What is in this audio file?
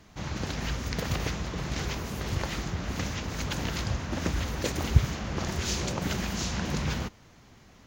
Patrimonio quinta de Bolivar-Toma 4- David Cárdenas y Natalia Niño- 25:02:20 9.33
Toma combinada a dos micrófonos de la entrada del parque de agua hasta la entrada de la Quinta de Bolivar. Para la realización de estas tomas se utilizó un teléfono celular kalley black pro y moto G5. Este trabajo fue realizado dentro del marco de la clase de patrimonio del programa de música, facultad de artes de la Universidad Antonio Nariño 2020 I. Este grupo está conformado por los estudiantes Natalia Niño, Evelyn Robayo, Daniel Castro, David Cárdenas y el profesor David Carrascal.
paisajesonido, soundscape, artesonoro